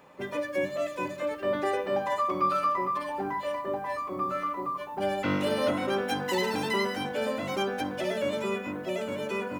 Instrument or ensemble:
accompanied violin